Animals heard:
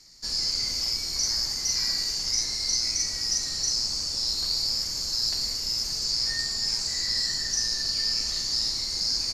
Black-faced Antthrush, Hauxwell's Thrush, unidentified bird